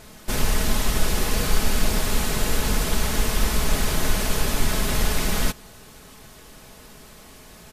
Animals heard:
Black-throated Green Warbler